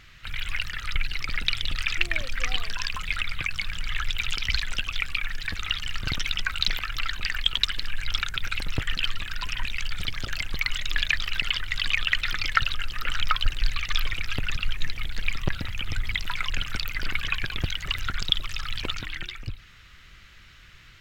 mayfield water flowing01
Underwater recording made with a hydrophone in a creek at Mayfield Park in Austin, TX
bubbly, gurgle, underwater, bubbles